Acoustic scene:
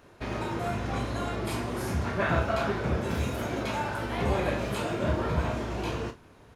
cafe